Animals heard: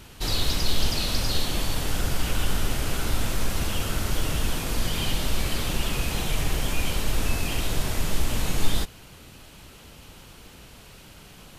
American Crow, Ovenbird, Red-eyed Vireo